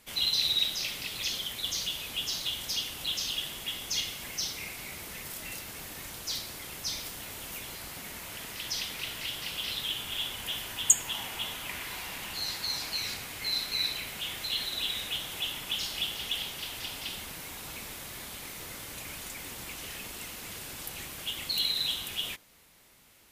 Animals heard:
Gray Apalis, Northern Double-collared Sunbird